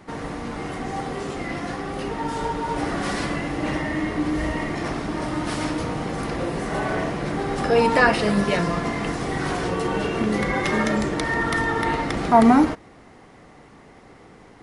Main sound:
speech